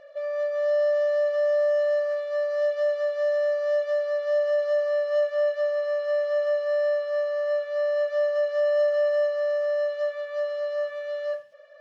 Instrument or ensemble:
baroque alto recorder